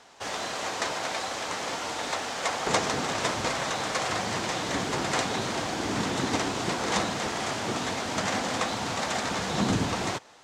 SE ATMO window rain drops distant city
recording made from the window
mic: AKG Perception 150